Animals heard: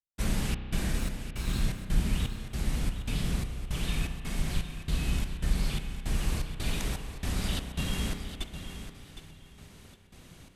Red-eyed Vireo, Wood Thrush